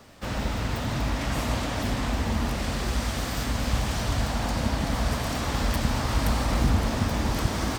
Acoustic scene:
street